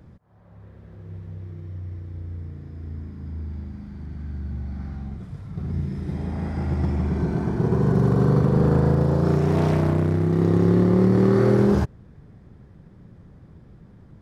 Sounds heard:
motorcycle, motor vehicle (road), vehicle